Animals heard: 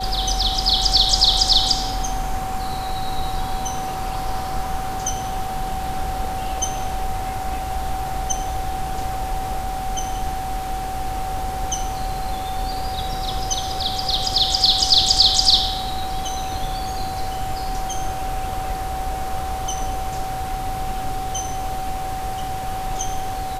Ovenbird, Rose-breasted Grosbeak, Winter Wren